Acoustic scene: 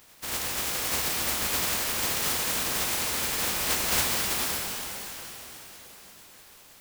street